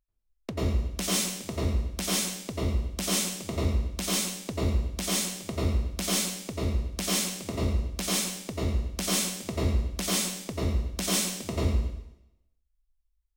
120 bpm kick snare thumper
snare, kick, 120bpm, electronic, drumloop, electro, hop, beat, techno, hip, dance, house, drums, trance, loop, edm, drum